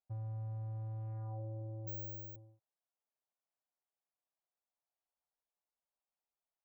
Bass Sin Swing Umbrella end - one shot
Made with FruityLoops. Low frequency, not suitable for cheap speakers.